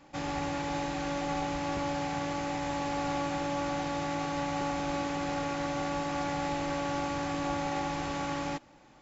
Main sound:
fan